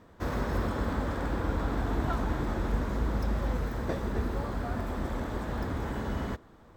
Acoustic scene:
street